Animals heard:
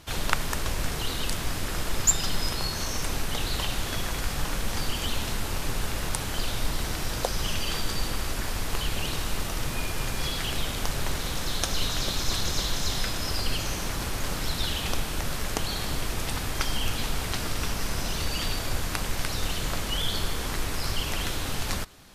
Black-throated Green Warbler, Hermit Thrush, Ovenbird, Red-eyed Vireo